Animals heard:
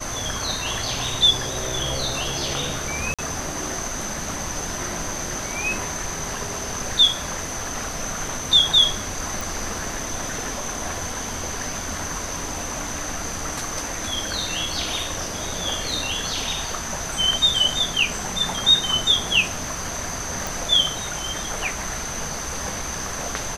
Rufous-breasted Wren, Yellow-throated Euphonia